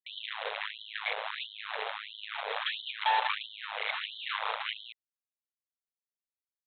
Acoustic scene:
car